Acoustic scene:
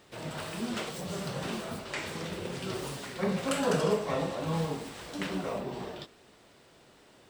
crowded indoor